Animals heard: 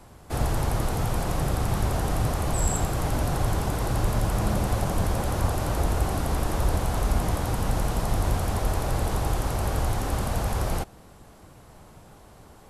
Brown Creeper